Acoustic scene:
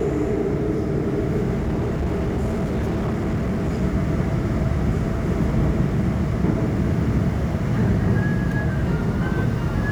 subway